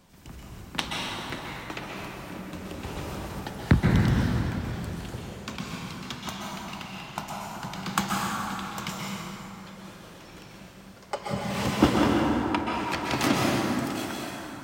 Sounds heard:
footsteps, keyboard typing, wardrobe drawer open close